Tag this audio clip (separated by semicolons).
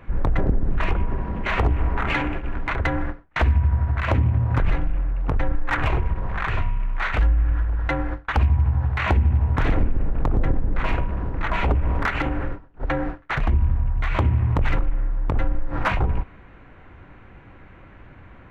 crush; africa; weed; deep; drum; distortion; slow